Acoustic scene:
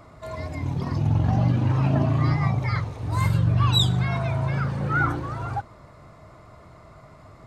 park